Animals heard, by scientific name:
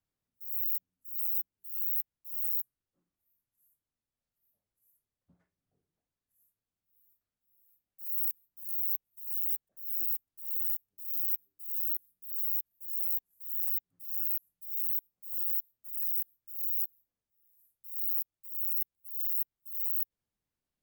Uromenus brevicollis